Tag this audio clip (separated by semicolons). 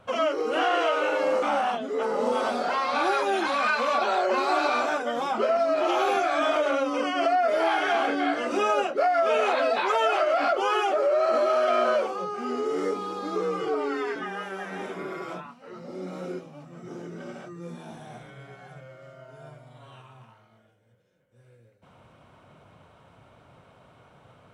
terror; scary; zombies; creepy; ghost; terrifying; horror; weird